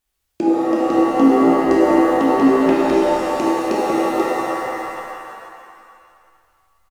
JV bongo loops for ya 1!
Recorded with various dynamic mic (mostly 421 and sm58 with no head basket)
Unorthodox, loops, tribal